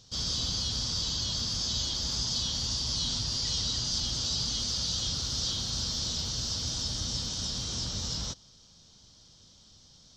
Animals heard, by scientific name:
Neotibicen pruinosus